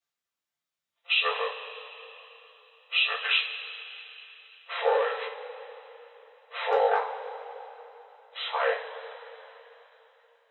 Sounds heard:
speech synthesizer, speech, human voice